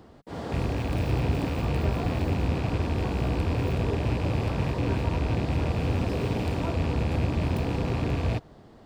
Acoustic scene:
subway